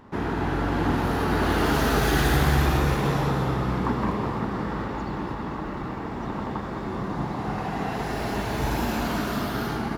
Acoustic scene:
residential area